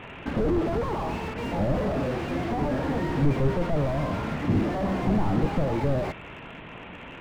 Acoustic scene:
restaurant